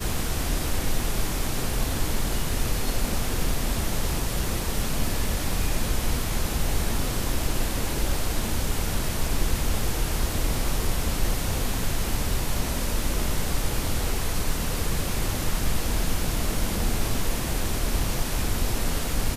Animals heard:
Hermit Thrush